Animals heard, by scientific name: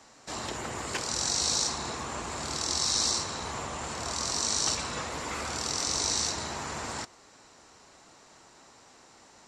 Neotibicen robinsonianus